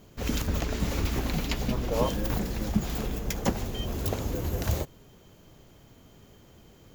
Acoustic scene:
bus